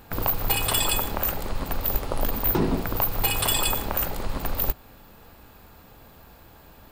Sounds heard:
mechanisms